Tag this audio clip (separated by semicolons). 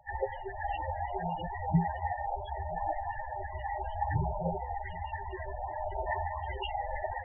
pipe; sound-effect; water-tank; movie-sound; ambient; water; field-recording; water-spring